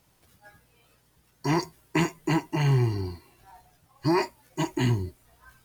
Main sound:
throat clearing